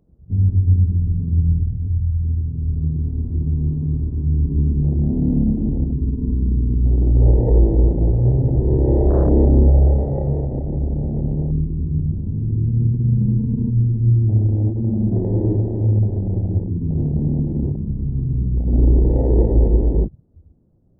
the evil arrives. horror ambience.
synthetic sound. synths used: novation v-station, arturia minimoog-V.
ambience, creepy, fear, horrifying, horror, monster, scary, science, thrill, thriller